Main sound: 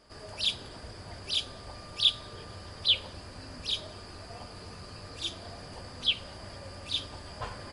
speech